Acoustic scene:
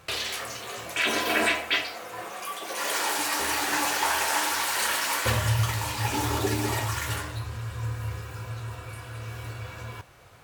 restroom